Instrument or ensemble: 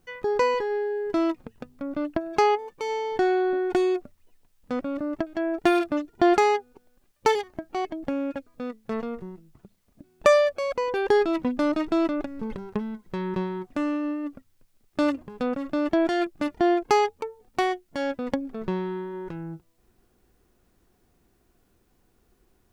acoustic guitar